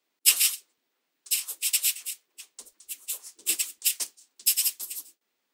Pencil Writing 1 3
Table, Pen